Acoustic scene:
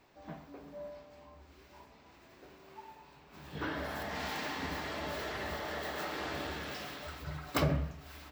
restroom